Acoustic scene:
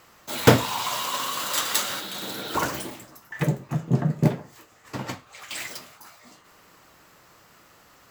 kitchen